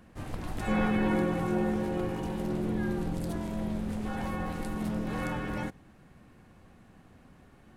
Bells ring to mark the start of evening mass at Notre-Dame Cathedral (Notre Dame de Paris) in Paris, France on Christmas Day in 2011. The first bell heard is the largest, the "Emmanuel" bourdon bell, which weighs 13 tons. After 90 seconds or so, the other bells in the north tower start to ring as well. After several minutes of continuous ringing, the bells are allowed to slowly stop ringing.
A few soft clicking noises right at the start of the recording come from me adjusting the recording level (which I couldn't do until the bells started to ring).
recorded with Zoom H4n built-in mics hand-held, about 100 feet southwest of the south tower (the one with the big bell)